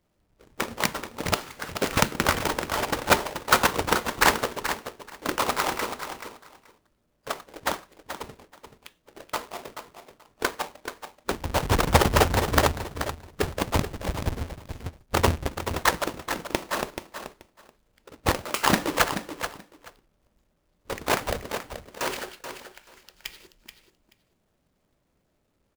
Waving around and throwing a book at different speeds. The book is a 350 page paperback called "In The Land of Invented Languages" by Arika Okrent, in case you were wondering. Recorded on my Tonor TC30 USB condenser microphone.
air, book, book-throwing, flip, flipping-pages, page, paper, paperback, sheets, throw, throwing-paper, turn, turning, waving-paper